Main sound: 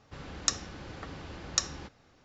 valve